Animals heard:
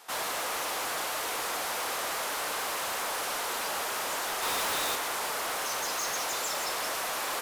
Mountain Chickadee, Wilson's Warbler